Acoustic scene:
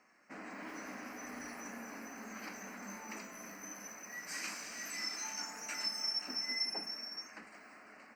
bus